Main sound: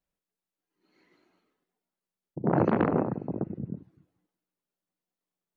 sigh